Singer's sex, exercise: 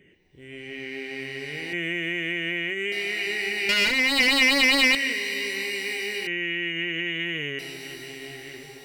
male, arpeggios